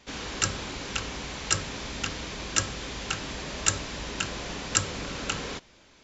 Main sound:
valve